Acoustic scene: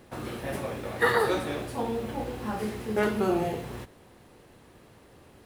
crowded indoor